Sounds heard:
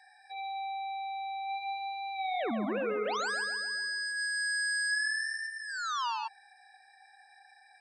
musical instrument, music